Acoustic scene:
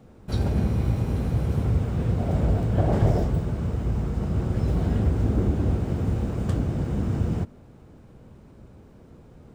subway